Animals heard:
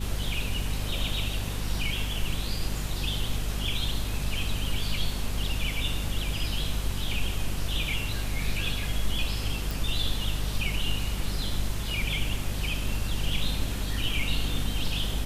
Red-eyed Vireo